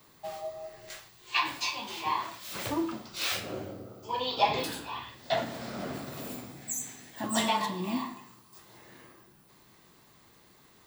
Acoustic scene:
elevator